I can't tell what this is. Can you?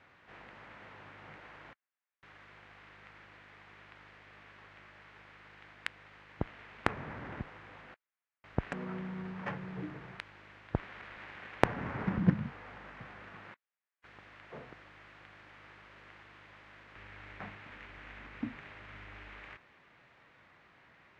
Hiss and noise and rumble of analogue tape. Sounds between studio records. Clicks of start records on tape recorder and occasional parts of previous records.
Eight different parts.
Recorded approx 1990